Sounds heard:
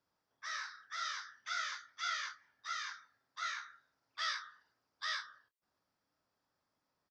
crow, bird, wild animals, animal